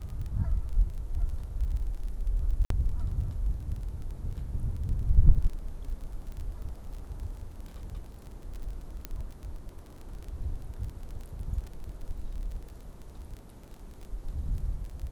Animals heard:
Canada Goose